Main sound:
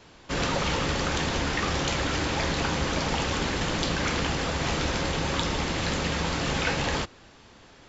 pump